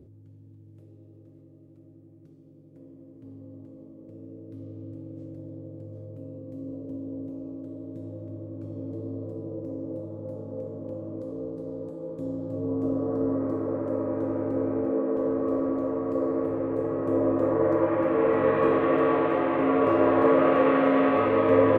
Gong buildup 45sec
A long gong-strike wash effect recorded in the field and later edited and processed
Gong-strike, Processed, Wash